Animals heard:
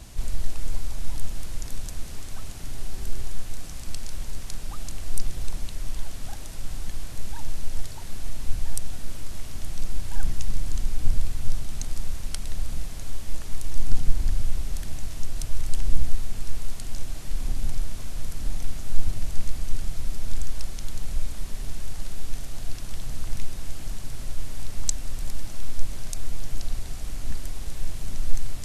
Hawaiian Petrel